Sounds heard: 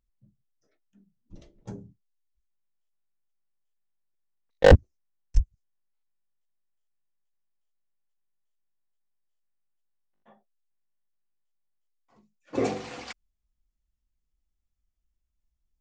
door open close, toilet flushing